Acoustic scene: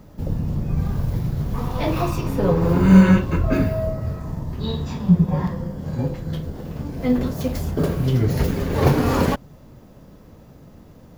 elevator